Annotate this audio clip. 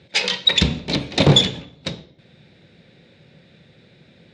Door close inside04
Closing a wooden door with a squeaky metal handle. Natural indoors reverberation.
door, inside, squeaky